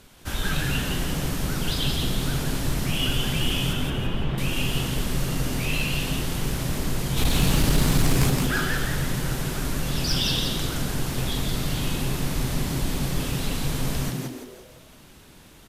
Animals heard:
American Crow, Great Crested Flycatcher, Hermit Thrush, Red-eyed Vireo